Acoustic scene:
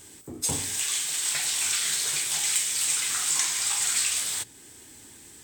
restroom